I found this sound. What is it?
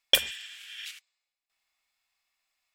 layered hit
sound made out of few small cuts of audio layered on top of each other and slightly processed and compressed alogether